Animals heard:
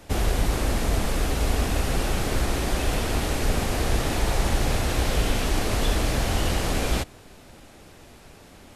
Scarlet Tanager